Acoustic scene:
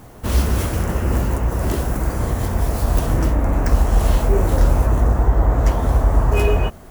residential area